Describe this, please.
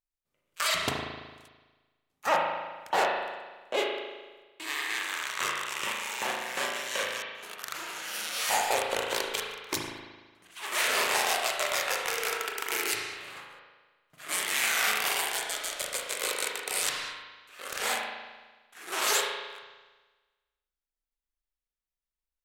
Rubber Stretch Rip 1
Ripping-stretching-rubber.Many uses from comedy to horror Live recording on Audio-technica 40 series Studio Mic Many variations. Natural room reverb.
balloon, breaking, creak, door, elastic, horror, latex, pull, rip, ripping, Rubber, sinuose, squeak, stretch, stretching, tear, wood